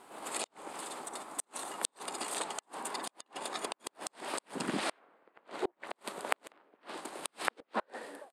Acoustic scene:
street